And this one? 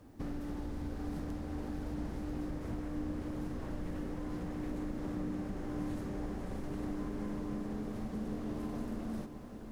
My evening trip in an old trolleybus.
amdient, traffic, city